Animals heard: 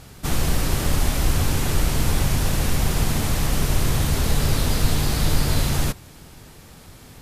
Ovenbird